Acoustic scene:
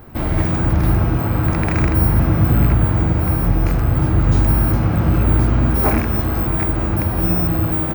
bus